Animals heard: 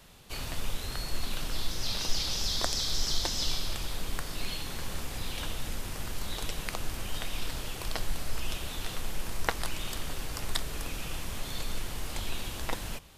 Eastern Wood pewee, Hermit Thrush, Ovenbird, Red-eyed Vireo